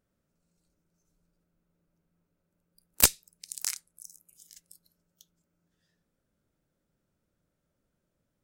wood break small 1
Small batch of popsicle sticks being broken.
wood-snap, popsicle, break, breaking-sticks, snap, sticks, breaking-wood, wood